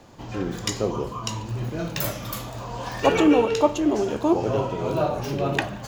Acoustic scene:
restaurant